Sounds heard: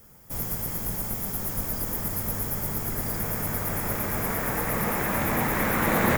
cricket, insect, wild animals, animal